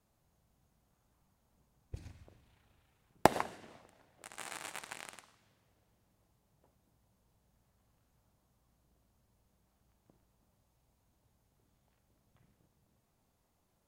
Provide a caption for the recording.
Fireworks recorded with laptop and USB microphone and what sounds like two guns in the background. It sounds like a 9mm and either a 357 or someone lighting off a quarter stick.
4th, gun, july